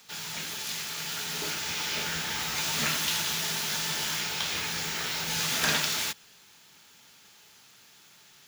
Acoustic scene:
restroom